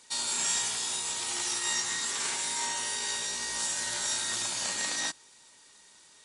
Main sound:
power saw